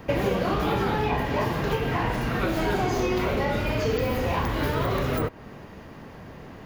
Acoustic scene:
subway station